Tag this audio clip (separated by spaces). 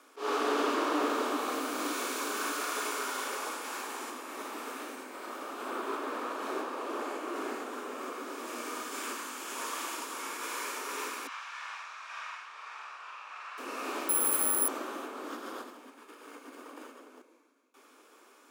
panicking pain psycho scare psychosis ghostly scary horrifying horror psychotic panic painful attack ghost